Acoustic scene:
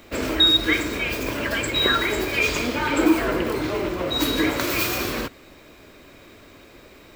subway station